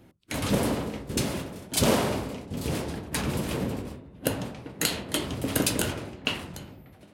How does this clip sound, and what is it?
metal-free-long
Metal rumbles, hits, and scraping sounds. Original sound was a shed door - all pieces of this pack were extracted from sound 264889 by EpicWizard.
bell, blacksmith, clang, factory, hammer, hit, impact, industrial, industry, iron, lock, metal, metallic, nails, percussion, pipe, rod, rumble, scrape, shield, shiny, steel, ting